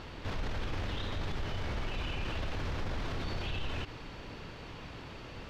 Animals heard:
Red-eyed Vireo